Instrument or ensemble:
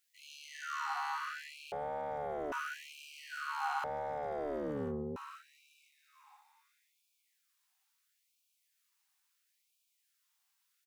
contrabass